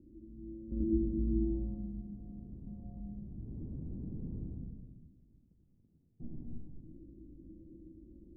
bumble seeds
created this collage using sound forge and some white noise to start off with - only effected using cut, paste, eq, reverse, and reverb
experiment, crackle, crunch, texture, hiss, smear, glitch